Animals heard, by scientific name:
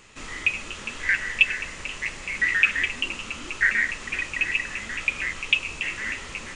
Boana bischoffi, Leptodactylus latrans, Sphaenorhynchus surdus